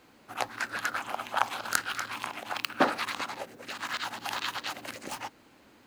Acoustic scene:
restroom